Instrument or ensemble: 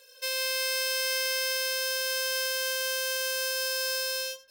harmonica-hohner-special